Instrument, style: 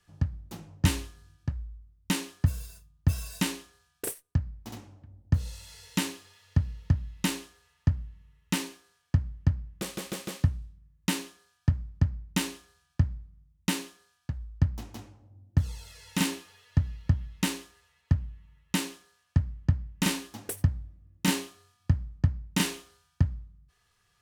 drum kit, rock